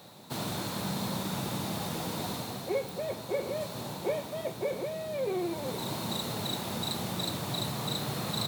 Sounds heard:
cricket, bird, wild animals, animal, insect